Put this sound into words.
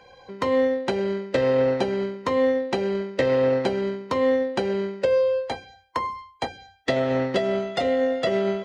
Laptop Piano Practice
Me practicing using the laptops keyboard.
Synth, practice